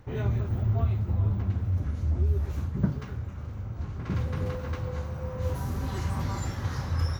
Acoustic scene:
bus